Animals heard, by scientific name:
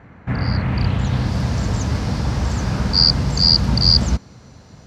Eumodicogryllus bordigalensis